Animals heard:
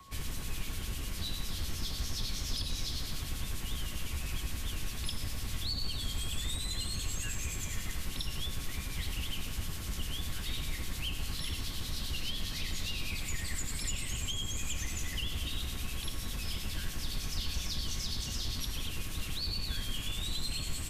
Black-and-white Warbler, Eastern Wood pewee, Ovenbird, Red-eyed Vireo, Rose-breasted Grosbeak